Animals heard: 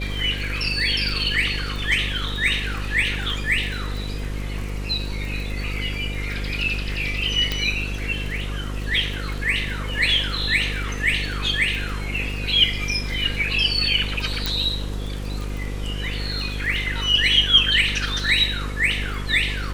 Northern Cardinal, Red-billed Leiothrix